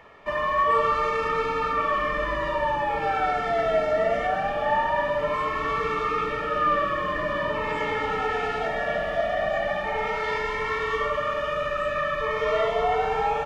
Fire truck siren. Alicante - Spain
This sound was recorded halfway up to the castle Santa Barbara in the city of Alicante.
Signal that carries a connotation of alert. His tone and timbre are characteristic of this element. "Possessed by almost all modern cities and whose use is reserved for that fateful day when the sound will be followed by the disaster." (Schafer, 2013)
Recorded by a Zoom H5 recorder